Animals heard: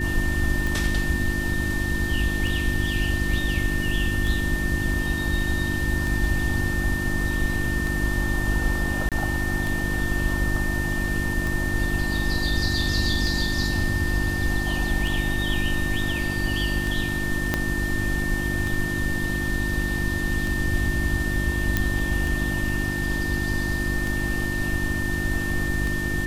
Chestnut-sided Warbler, Ovenbird, Scarlet Tanager, White-throated Sparrow